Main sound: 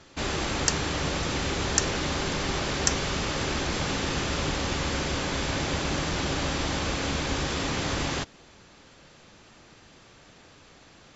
valve